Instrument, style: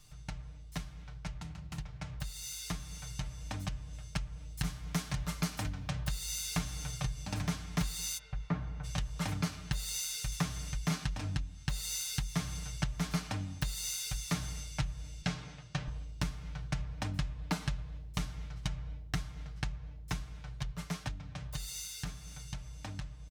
drum kit, jazz